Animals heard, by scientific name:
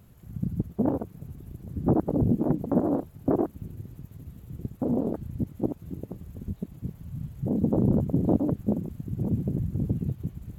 Tettigettalna argentata